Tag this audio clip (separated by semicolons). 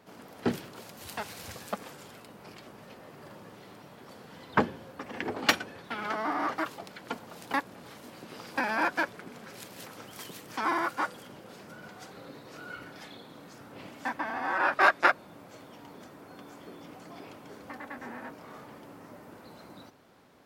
Chicken; buck; farm; animal